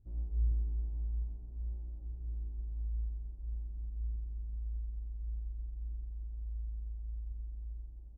A deep bass drone made with an guitar and some effects.
Gives a creepy feeling. Enjoy.
Recording, Movie, Ambient, SFX, Deep, Horror, Effect, Aliens, Pitching, Cinematic, Bass, Hum, FX, Drone, Creepy, Sci-fi